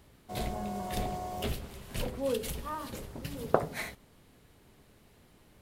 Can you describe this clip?
20141119 steps H2nextXY
Sound Description: echoing steps of heeled shoes in the hallway
Recording Device: Zoom H2next with xy-capsule
Location: Universität zu Köln, Humanwissenschaftliche Fakultät, building 906, groundfloor
Lat: 50.934730
Lon: 6.920533
Recorded by: Natalie Tran and edited by: Melanie Haselhoff
This recording was created during the seminar "Gestaltung auditiver Medien" (WS 2014/2015) Intermedia, Bachelor of Arts, University of Cologne.
cologne, shoes, field-recording, steps, university, hallway